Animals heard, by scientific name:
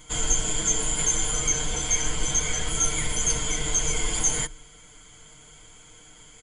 Adenomera diptyx